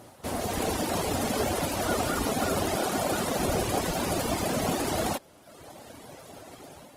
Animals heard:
American Crow